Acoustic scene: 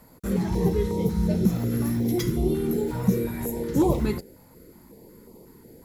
crowded indoor